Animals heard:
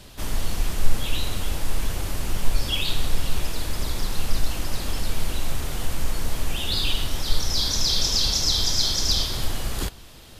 Ovenbird, Red-eyed Vireo